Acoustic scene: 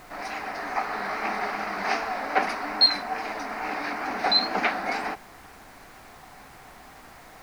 bus